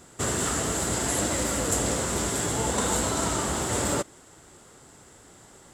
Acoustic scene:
subway station